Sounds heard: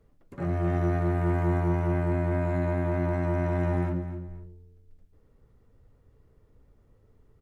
bowed string instrument, musical instrument, music